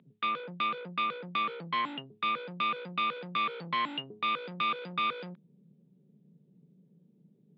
Some recordings using my modular synth (with Mungo W0 in the core)
Analog, Modular, Mungo, Synth, W0